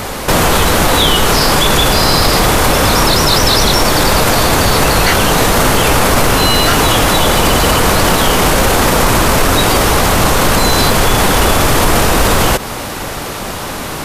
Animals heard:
Common Raven, MacGillivray's Warbler, Mountain Chickadee